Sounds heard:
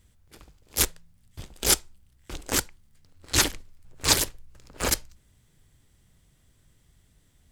domestic sounds and home sounds